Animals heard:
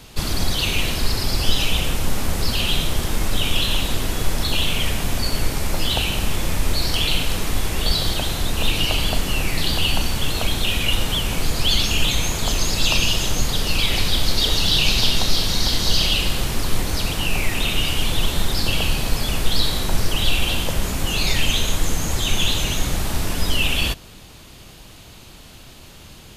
Black-and-white Warbler, Black-throated Blue Warbler, Ovenbird, Red-eyed Vireo, Scarlet Tanager, Veery, Yellow-bellied Sapsucker